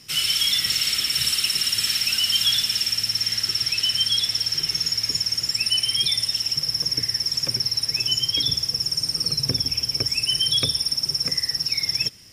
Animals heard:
Red-backed Scrub-Robin, Red-cheeked Cordonbleu